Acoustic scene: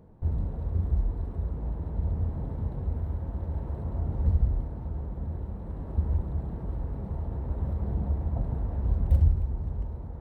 car